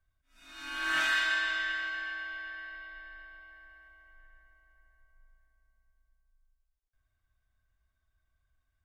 cymbal cymbals drums one-shot bowed percussion metal drum sample sabian splash ride china crash meinl paiste bell zildjian special hit sound groove beat
beat, bell, bowed, china, crash, cymbal, cymbals, drum, drums, groove, hit, meinl, metal, one-shot, paiste, percussion, ride, sabian, sample, sound, special, splash, zildjian